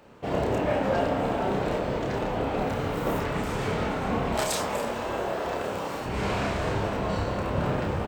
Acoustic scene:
crowded indoor